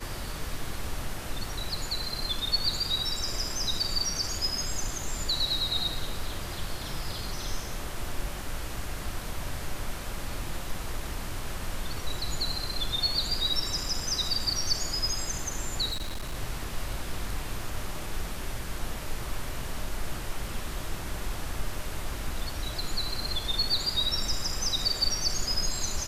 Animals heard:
Black-throated Blue Warbler, Winter Wren